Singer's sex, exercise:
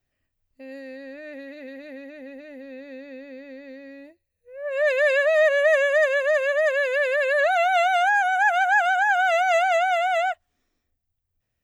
female, long tones